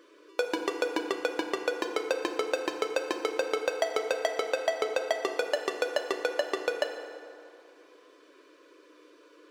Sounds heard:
ringtone, telephone, alarm